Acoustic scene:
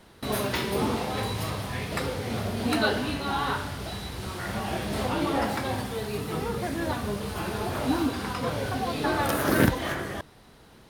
restaurant